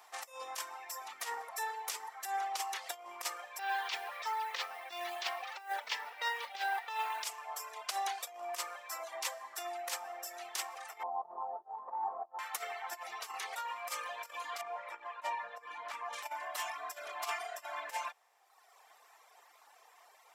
Xmas Jam 2
Just a quick holiday melody made by Music Maker Jam